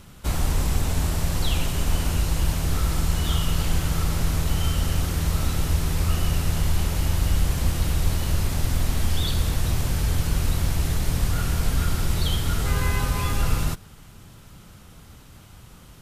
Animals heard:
American Crow, Blue Jay, Blue-headed Vireo